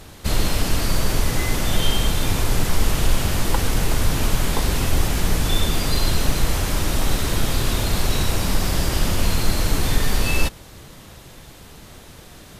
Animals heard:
Hermit Thrush, Winter Wren